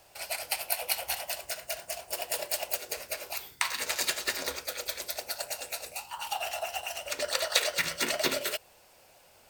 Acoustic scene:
restroom